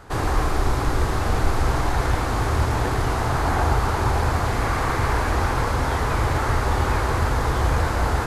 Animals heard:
Northern Cardinal